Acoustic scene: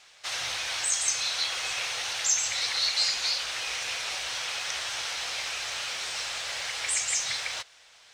park